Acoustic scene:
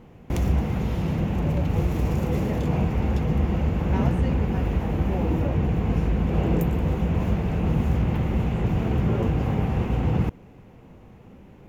subway